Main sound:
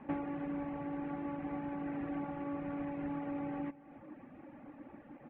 fan